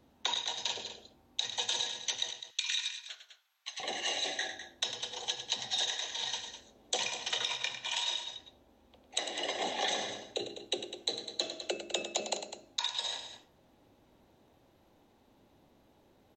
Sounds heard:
cutlery dishes